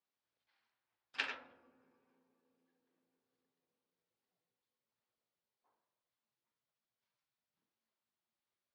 FranklinStoveSpring RX
Various sounds from VERY old franklin wood burning stove
creak, door, groans, handle, hinge, iron, metal, metallic, spring